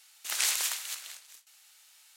tree shake
bush, foley, foliage, leaf, leaves, rustle, shake, wind